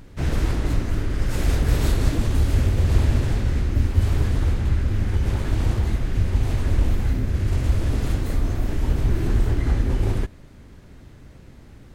sample pack.
The three samples in this series were recorded simultaneously (from
approximately the same position) with three different standard stereo
microphone arrangements: mid-side (mixed into L-R), X-Y cardioid, and
with a Jecklin disk.
The 5'34" recordings capture a long freight train (with a helicopter
flying overhead) passing approximately 10 feet in front of the
microphones (from left to right) in Berkeley, California (USA) on
September 17, 2006.
This recording was made with a pair of Audio-Technica AT-3032
omni-directional microphones (with Rycote "ball gag" windscreens)
mounted on a Jecklin disk and connected to a Sound Devices 744T
airhorn, audio-technica, diesel, field-recording, freight, helicopter, horn, jecklin, locomotive, railroad, train